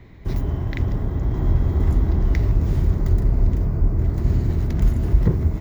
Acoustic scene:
car